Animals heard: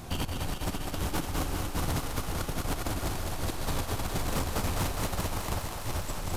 Black-throated Green Warbler, Scarlet Tanager